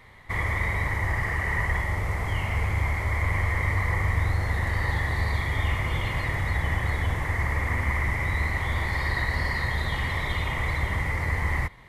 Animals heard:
Eastern Wood-Pewee, Veery